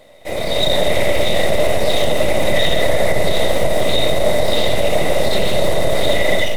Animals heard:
Red-eyed Vireo, Wood Thrush